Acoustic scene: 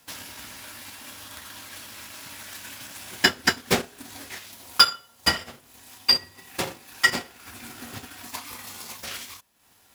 kitchen